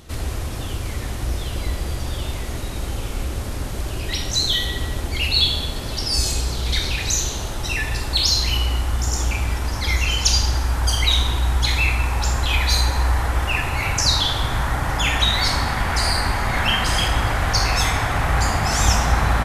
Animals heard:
Gray Catbird, Ovenbird